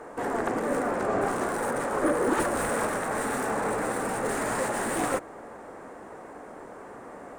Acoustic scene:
crowded indoor